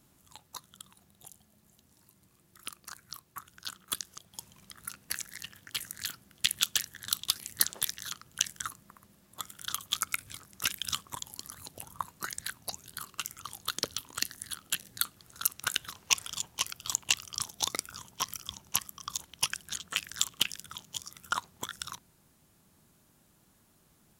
sonido de chicle mascado
sound of gum in teeth
chicle, gum, mascar